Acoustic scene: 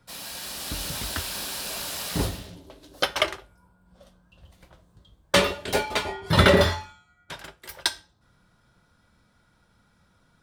kitchen